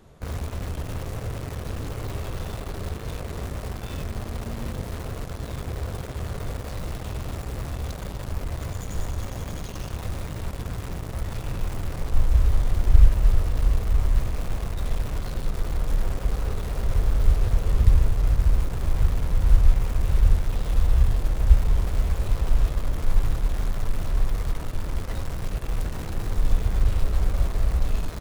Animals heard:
Blue Jay, Downy Woodpecker, Red-winged Blackbird